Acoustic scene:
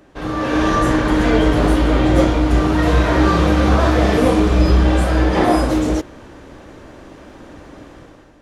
cafe